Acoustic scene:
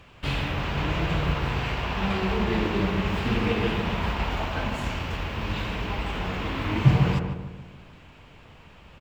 cafe